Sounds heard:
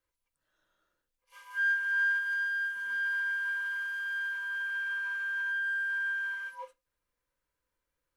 wind instrument and woodwind instrument, musical instrument, music